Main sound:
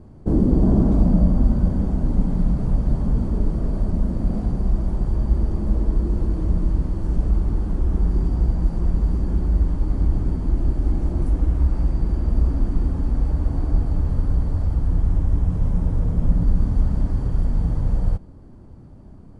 cat meow